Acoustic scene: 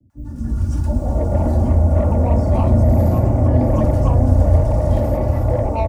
bus